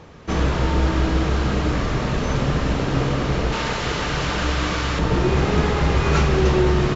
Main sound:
fan